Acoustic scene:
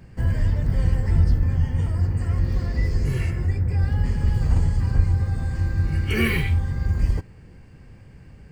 car